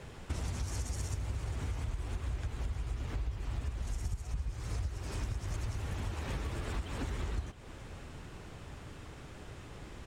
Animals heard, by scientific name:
Pseudochorthippus parallelus